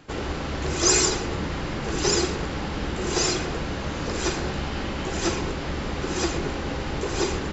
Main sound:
slide rail